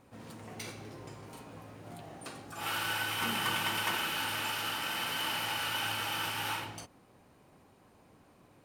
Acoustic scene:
cafe